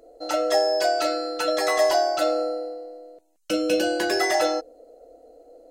Jack in the box
Forward and backward.
pop-goes-the-weasel, toy